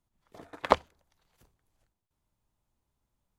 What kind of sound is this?
Long board stake, hard wheels. Recorded with a Rode NT4 on a SoundDevices 702